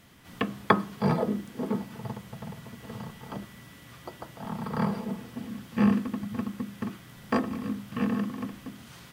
Beer Bottle, Handling
Handling sounds of a beer bottle
foley, hold, grab, beer, handling, glass, bottle